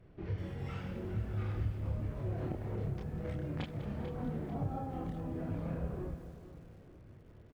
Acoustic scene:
crowded indoor